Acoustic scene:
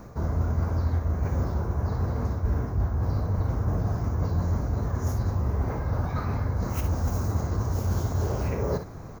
park